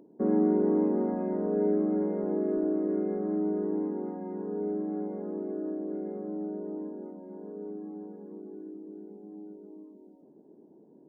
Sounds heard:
piano, keyboard (musical), musical instrument, music